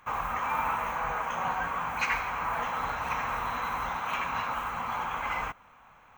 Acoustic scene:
park